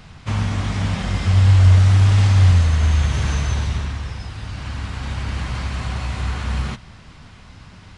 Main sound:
truck